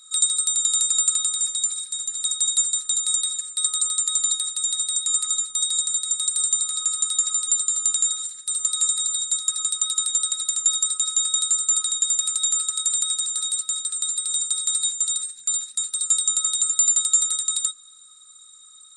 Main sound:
bell